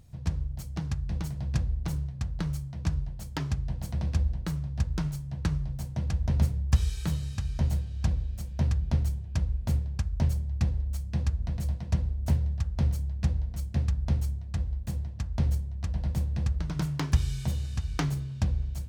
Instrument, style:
drum kit, jazz